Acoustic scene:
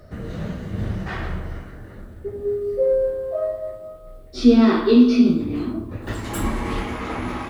elevator